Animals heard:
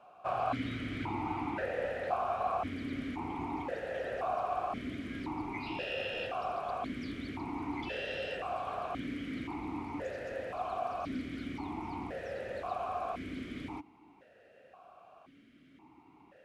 American Crow, American Goldfinch, Red-winged Blackbird